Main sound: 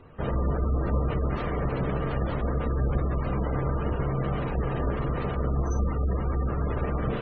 fan